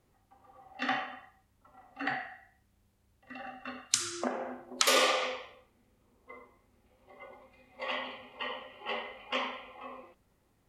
Kinetic Structure 2
Sounds of balls on a kinetic structure created By Mr "Legros" and his son
Recorded with a Zoom H2N on XY directivity
impact, psychedelic, metal, enormous, technica, structure, bizarre, gravity, design, kinetic, pro